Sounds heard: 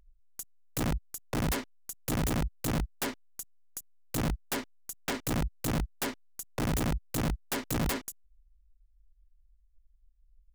drum kit, percussion, musical instrument, music